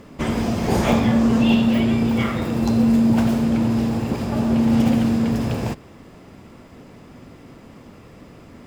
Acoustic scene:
subway station